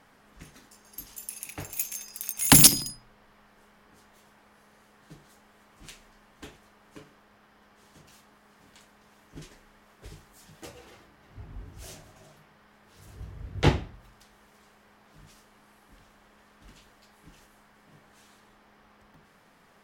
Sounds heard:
footsteps, keychain, wardrobe drawer open close